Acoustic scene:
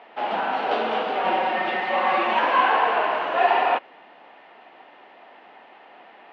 subway station